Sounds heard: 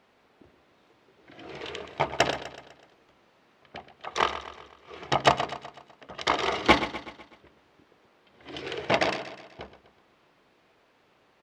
drawer open or close, domestic sounds and home sounds